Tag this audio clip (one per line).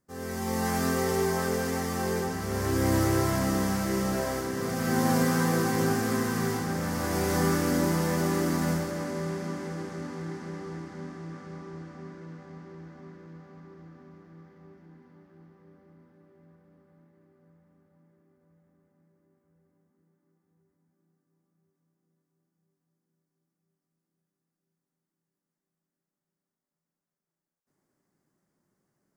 atmospheres
chords